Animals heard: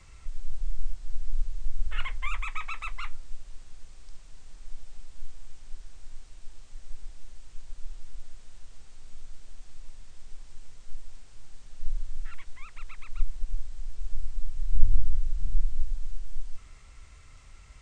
Band-rumped Storm-Petrel